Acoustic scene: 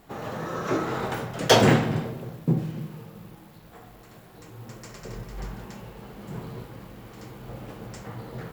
elevator